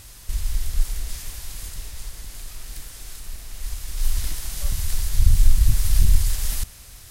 Reeds in the wind, beside a path along a disused railway line. Winter, the land is flat and the vista stretches for miles. Zoom H1 using on-board mics.